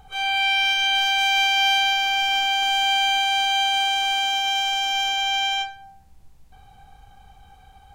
violin arco non vibrato